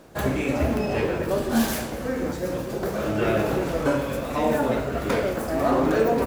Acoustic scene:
crowded indoor